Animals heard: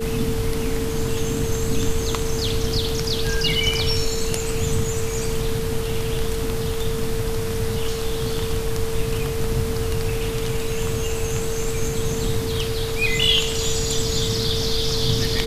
Black-and-white Warbler, Ovenbird, Wood Thrush